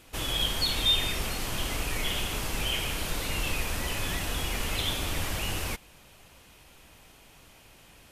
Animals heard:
American Robin, Hermit Thrush